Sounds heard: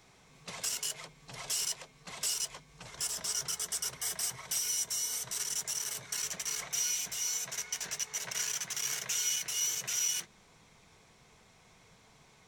printer, mechanisms